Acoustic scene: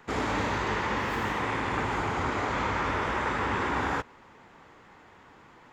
street